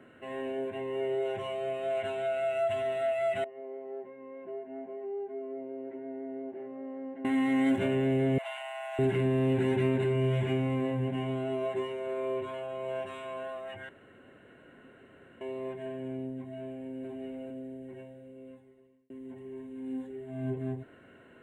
Cello Play C - 05
Recording of a Cello improvising with the note C
Acoustic, Instruments, Cello